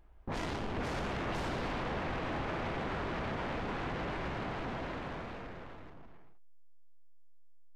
Tri-Thunder Pile-Up 1 (0% Reverb)
Thunderclaps of three on top of each other. It's ominous, but the effect is arguably lessened by the complete lack of reverb. And it's not actual thunder, either.